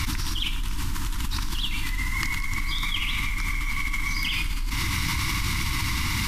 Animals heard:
Pileated Woodpecker, Pine Warbler, Red-eyed Vireo